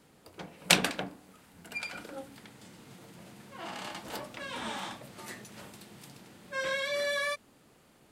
Key unlocks a squeaky door, the door opens and gets closed 2
A key is placed into a metal keyhole of a wooden door. The key is turned once and the squeaky door unlocks. You hear a slight echo as the door lock opens. afterwards the door is closed.